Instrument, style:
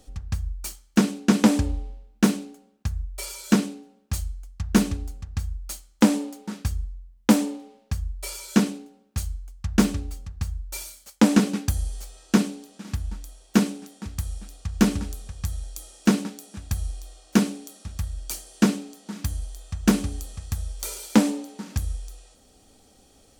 drum kit, funk